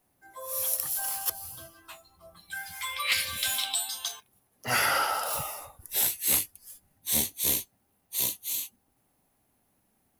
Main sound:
sniff